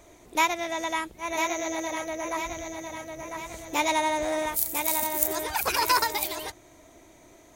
9 years old kids have had enough with you, their teacher. They staged a coup and surrounded you in the shcoolyard to end your tyranny. Mockery has always been an efficient weapon against dictators and so they are sticking their tongues out laughing to strip you of the last bit of your authority.
For this metaphoric execution, I used an extract of a classmate testing the recorder and our own laughs after the attempt. I sped up the pace of the track to give a childish tone to our voices and used an echo effect to amplify the impression that there are several sources for the sound.
Code typologie de Schaeffer : V''
Masse : son tonique
Timbre harmonique : son brillant, assez éclatant
Grain : Lisse
Allure : Vibrato
Dynamique : Attaque plutôt douce
Profil mélodique : variation serpentine
Profil de masse : Site : on entend différentes hauteurs.